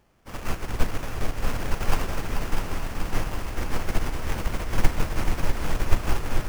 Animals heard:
Red-eyed Vireo